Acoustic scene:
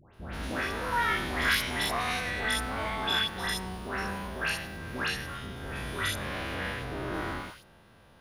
restaurant